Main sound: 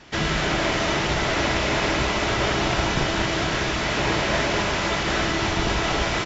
fan